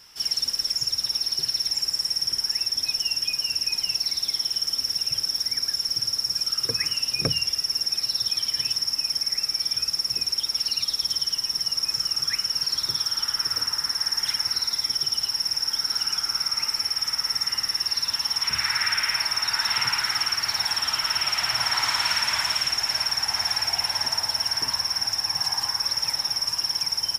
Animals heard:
Klaas's Cuckoo, Red-backed Scrub-Robin